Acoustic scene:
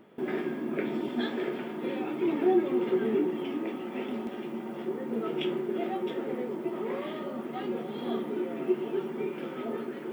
park